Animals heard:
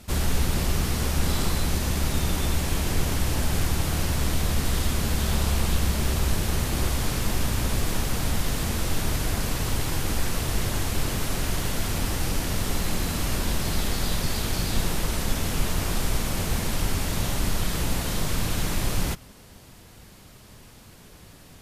Black-capped Chickadee, Ovenbird